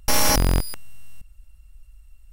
Glitchy Data (Infected)
Made by importing raw data into Audacity
audacity, data, distortion, file, glitches, infect, infection, raw